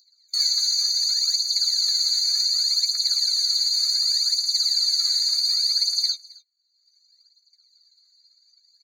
Alto Sax A#3
The A#3 note played on an alto sax
woodwind, sampled-instruments, alto-sax, sax, jazz, instrument, saxophone, music